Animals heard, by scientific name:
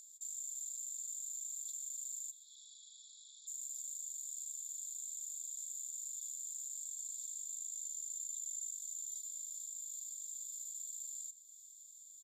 Phyllopalpus pulchellus